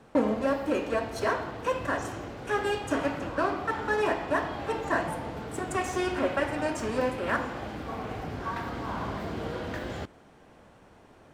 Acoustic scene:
subway station